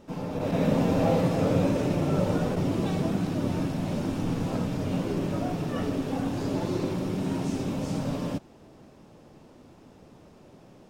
hallway chatter
recording of a college hallway right before class starts.